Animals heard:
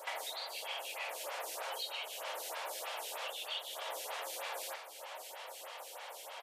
Red-eyed Vireo, Rose-breasted Grosbeak, Veery